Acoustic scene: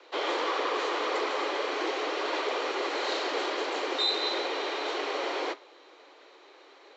subway station